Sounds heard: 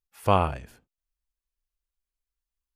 speech, human voice